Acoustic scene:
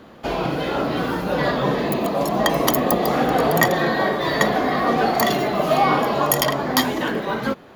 restaurant